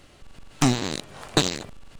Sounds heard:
fart